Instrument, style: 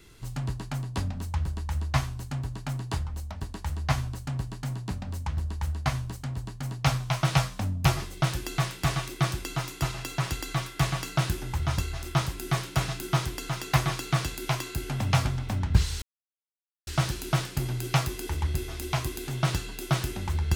drum kit, latin